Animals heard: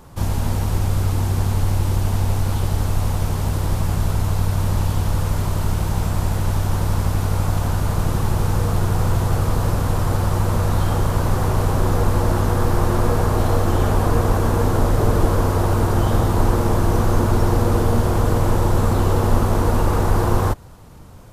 Blue-headed Vireo